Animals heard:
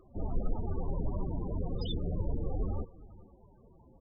Cassin's Vireo